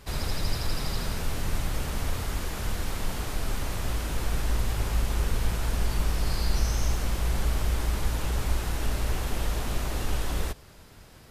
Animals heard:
Black-throated Blue Warbler, Dark-eyed Junco